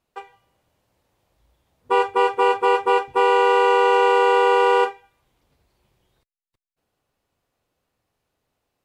Car Horn Irritated driver stuck in traffic
Car horn honking like a guy stuck in traffic (which I know all too well). two versions of irritation.
Recorded using a Audio Technica AT891R with a Scarlett Solo preamp then cleaned up using Izotope RX8 advanced to remove some ambient noise.
You may use as much as you want for whatever you want.
Hope it helps!
beep, car, cars, fi, field-recording, honk, honking, horn, traffic